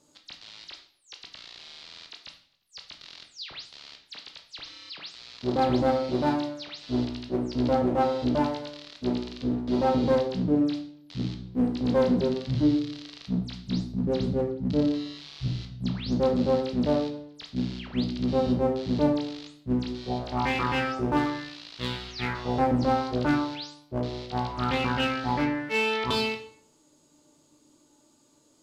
Freehand Or tracked by a 505 one or the other
2, lead